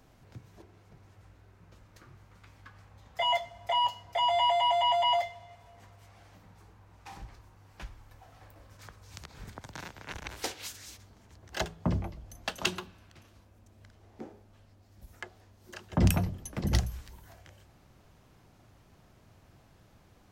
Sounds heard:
bell ringing, door open close, footsteps, keychain